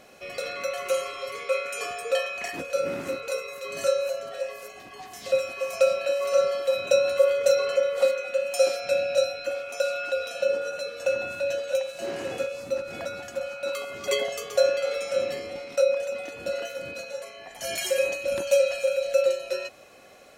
cowbells in southern tirol
recorded with a tascam dr 100
animals, nature, cows, bells, farm